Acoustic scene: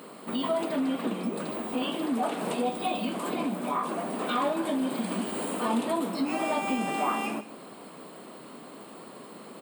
bus